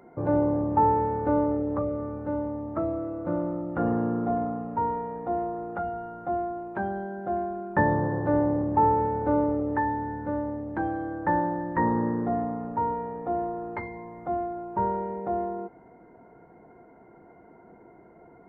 PNO Loop
Sad, soft piano loop. Loop was created by me with nothing but sequenced instruments within Logic Pro X.
dark, loop, loops, music, piano, sad, solo